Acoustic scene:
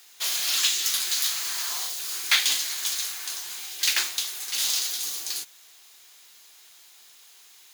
restroom